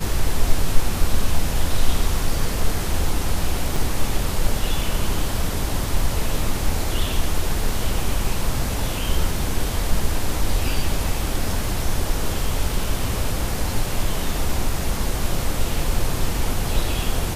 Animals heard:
Red-eyed Vireo